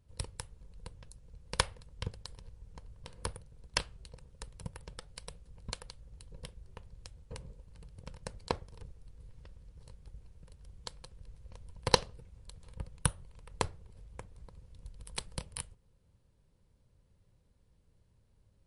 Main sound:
fire